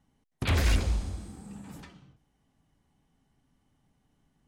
Robo Step 2
I’m making soundscapes for fun and just wanna share what i’ve made in my projects. I’m not a professional. Just a dude.
Sounds I used:
339345__newagesoup__metal-dirt-step
414173__panxozerok__bionic-1
Gears 5__moutrave__hydraulic-door-opening
80498__ggctuk__exp-obj-large01
Steamy__sukritsen__steam
588466__cartoonrob__creaky-ratchet
Battle, Robotics